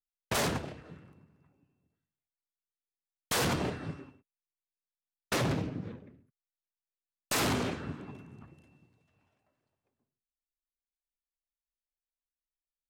Mortar Shots
Explosive mortar shell shooting.
firing, war, gun, shoot, army, soldier, killing, shooter, military, live-fire, fire, attack, shooting, kill, weapon, first-person-shooter, technology, mortar, warfare, fps